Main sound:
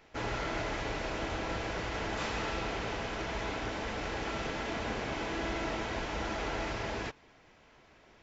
fan